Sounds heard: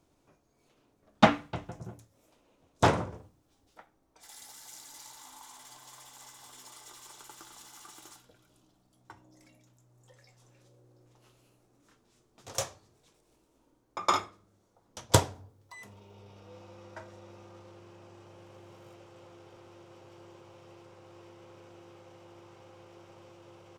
cutlery dishes, microwave, running water, wardrobe drawer open close